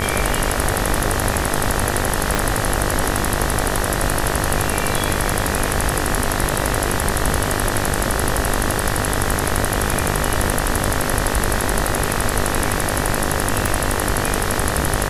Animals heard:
Wood Thrush